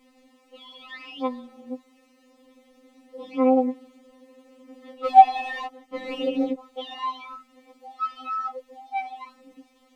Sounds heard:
singing, human voice